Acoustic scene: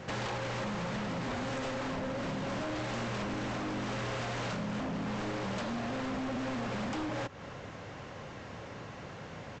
cafe